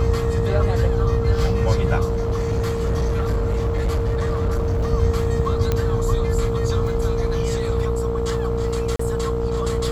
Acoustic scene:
car